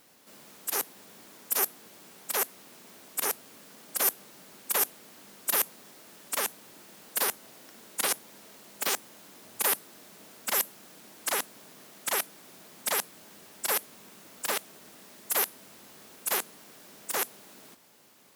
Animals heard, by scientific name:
Ephippiger ephippiger